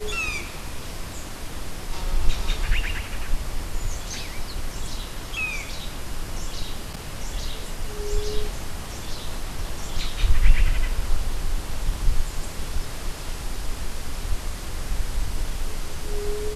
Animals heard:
Black-headed Saltator, Brown Jay, Cabanis's Wren, White-tipped Dove